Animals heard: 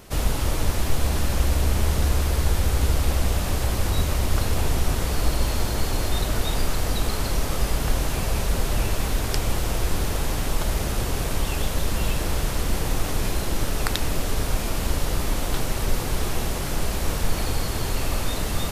Red-eyed Vireo, Winter Wren